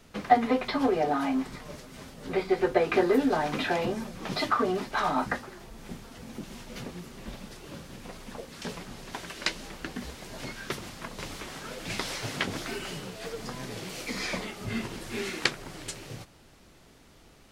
London Underground- one stop Bakerloo journey
Travelling between Piccadilly Circus and Oxford Circus on the Bakerloo line, London Underground. Some poor bloke left his gloves on the train- someone had to give him them! No I didn't miss my stop, it's just part of a longer journey to Baker St. Recorded 19th Feb 2015 with 4th-gen iPod touch. Edited with Audacity.
ambiance, ambience, announcement, arrive, bakerloo, bakerloo-line, beep, beeps, close, depart, doors, field-recording, forgot, gloves, london, london-underground, metro, open, oxford-circus, people, piccadilly-circus, station, subway, talk, train, tube, tube-station, tube-train, underground, voice